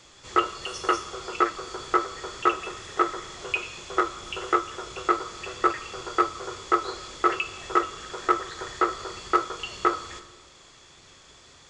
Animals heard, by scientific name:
Boana bischoffi, Boana faber, Boana leptolineata, Elachistocleis bicolor, Sphaenorhynchus surdus